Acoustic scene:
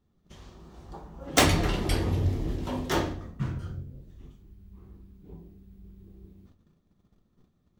elevator